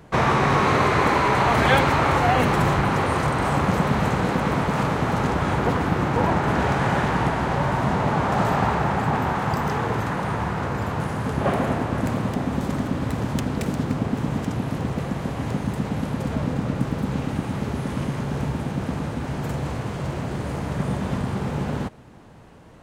Recorded outside Louisville city hall next to the courthouse. Recorded around 9am on 1/30/2018. Recorded with a Sound Devices MixPre-3 with two Rode NT5's in a X-Y setup at an angle to emphasize the sound of footsteps on the sidewalk.